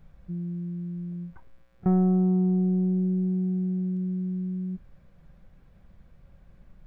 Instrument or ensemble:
electric guitar